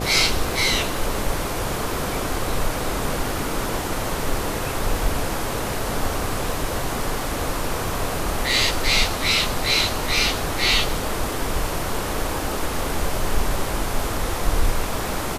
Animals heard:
Steller's Jay